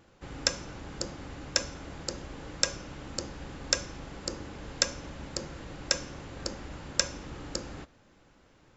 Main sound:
valve